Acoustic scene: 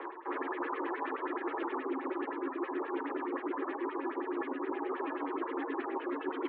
car